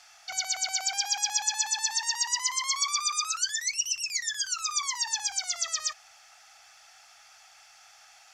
Sound effects created with Korg's Monotron ribbon synth, for custom dynamics and sound design.
Recorded through a Yamaha MG124cx to an Mbox.
Ableton Live